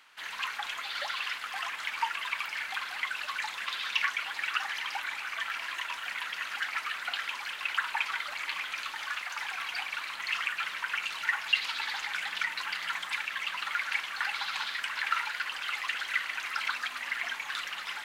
A stereo field-recording of a wooded mountain stream. Rode NT-4 > FEL battery pre-amp > Zoom H2 line in.
ambiance, ambience, birds, brook, field-recording, gurgle, mountain, mountain-stream, nant, nant-y-mynydd, stereo, stream, tarn, water, xy